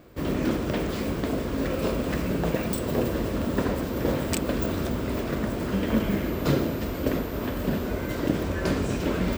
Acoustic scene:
subway station